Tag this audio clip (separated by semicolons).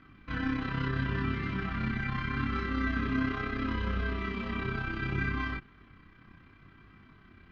The; Space; Flower